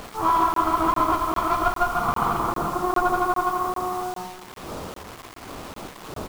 Heavy wrought-iron cemetery gate opening. Short sample of the shivery, warbling groaning sound of the hinges as the gate is moved. Field recording which has been processed (trimmed and normalized).
gate, hinges, groan, squeak, iron, creak, metal, warble